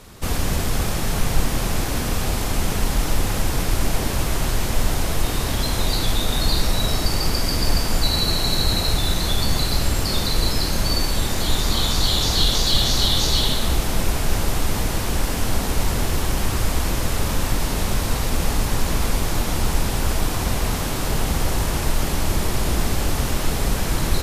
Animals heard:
Ovenbird, Winter Wren